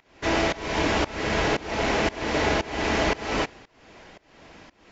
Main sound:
fan